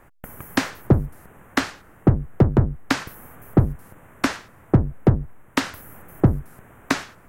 Hip hop drum loop made using Reaper DAW and Cerebrum Vsti.